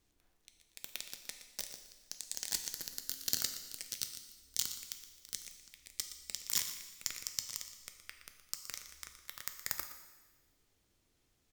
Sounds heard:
domestic sounds and home sounds